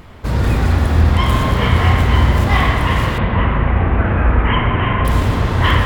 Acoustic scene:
residential area